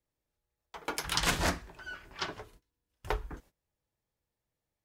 Wooden Door Open 1
Wooden Door Closing Slamming open